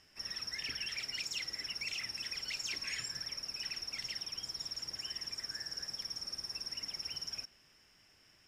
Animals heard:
White-browed Sparrow-Weaver